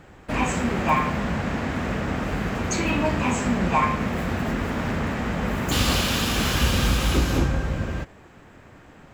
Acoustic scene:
subway